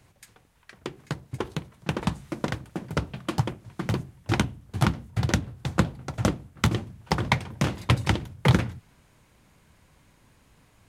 Ecole Olivier Métra, Paris. Field recordings made within the school grounds.